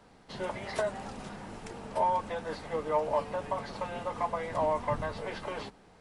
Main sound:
speech